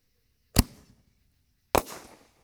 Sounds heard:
fireworks, explosion